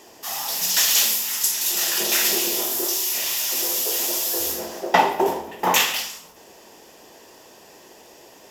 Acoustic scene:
restroom